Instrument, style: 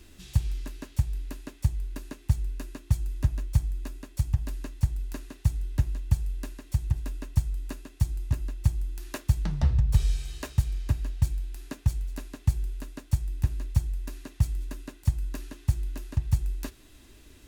drum kit, afrobeat